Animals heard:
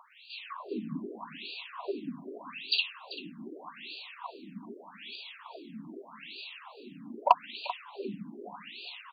Cinnamon Bracken-Warbler